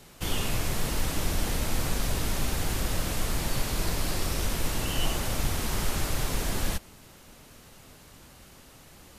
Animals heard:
Black-throated Blue Warbler, Veery